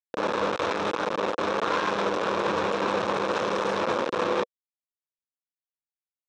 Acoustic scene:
bus